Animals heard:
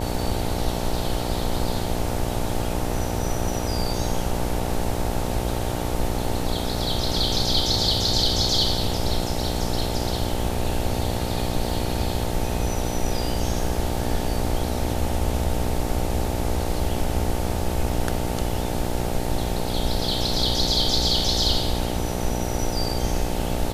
Black-throated Green Warbler, Ovenbird